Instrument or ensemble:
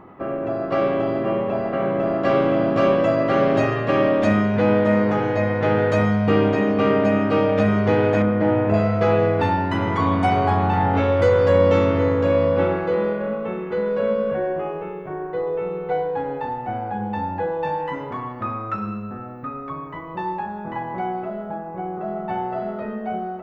solo piano